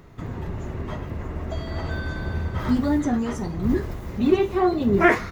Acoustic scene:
bus